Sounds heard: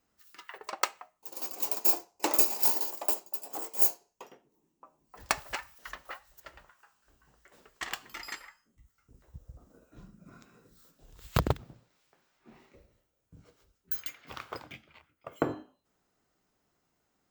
cutlery dishes